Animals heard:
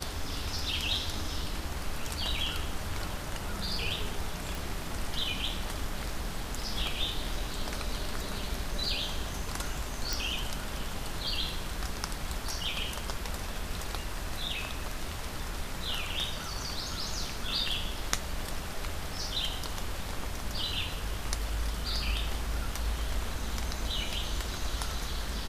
Black-and-white Warbler, Chestnut-sided Warbler, Ovenbird, Red-eyed Vireo